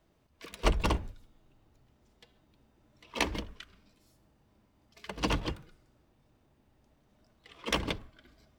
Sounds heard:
car, motor vehicle (road), vehicle